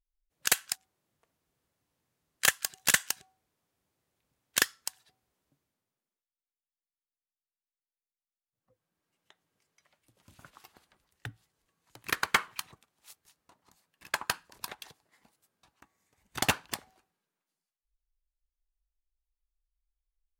Staplering papers and Stapler sounds.